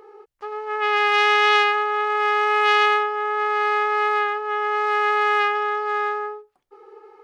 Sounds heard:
trumpet, brass instrument, musical instrument, music